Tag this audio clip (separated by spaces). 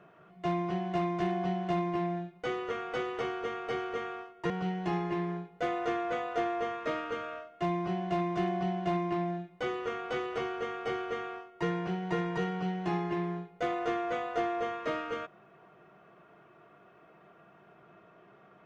ditty annoying